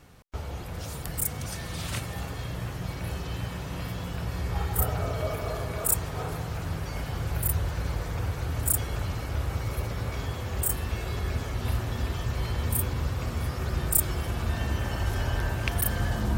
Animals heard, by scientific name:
Pholidoptera griseoaptera